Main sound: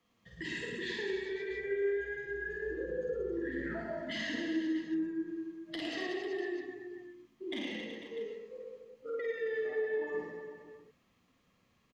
sniff